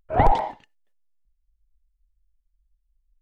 as always, sounds are made on linux using the various softsynths and effects of the open source community, synthesizing layering and processing with renoise as a daw and plugin host.